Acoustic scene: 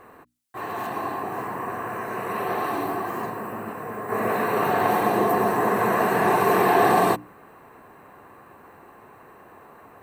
street